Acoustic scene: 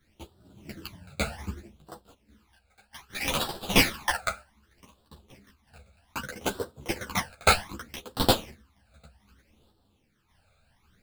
kitchen